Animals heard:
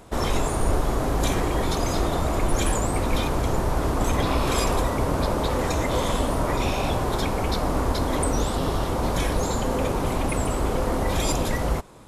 Common Grackle, unidentified bird